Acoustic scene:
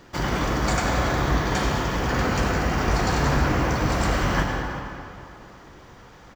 residential area